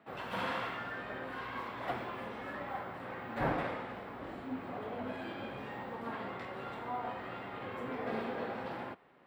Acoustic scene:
cafe